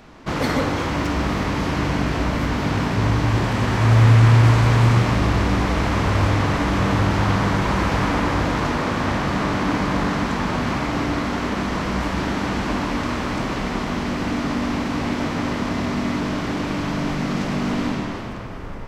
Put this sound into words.
Next to Shell Gas Station Müllerstraße Berlin Germany
Standing next to a gas station in Berlin. The humming is probably from the car washing system.
Recorded with a Zoom H2.
night, station, infrastructure, cars, industrial, gas, urban, transportation, berlin, noise, car